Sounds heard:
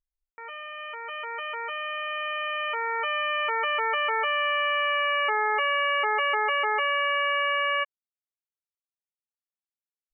motor vehicle (road), siren, vehicle, alarm